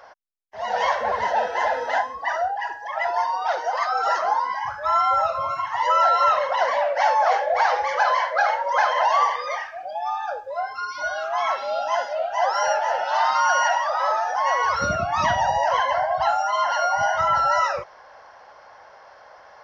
Recorded with an Alcatel OneTouch Flint at a Gibbon sanctuary in southern California. Gibbons are matriarchal, and each group has its own call. You can hear some other visitors of the sanctuary in addition to the gibbon calls.